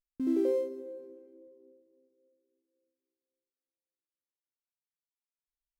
alert3 (version 14)
Bleepy musical sequence, created in reaper using reasynth and some jsfx plugins for processing.
alert, application, attention, beep, bleep, computer, cyberpunk, design, game, game-sfx, interface, sequence, space, synth, ui